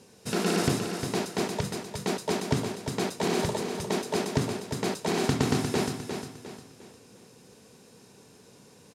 Metal Drummer 130
Awesome drum kit with a kick ass beat
loops, mix, drum, 130, bpm